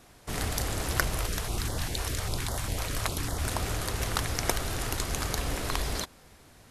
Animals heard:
Ovenbird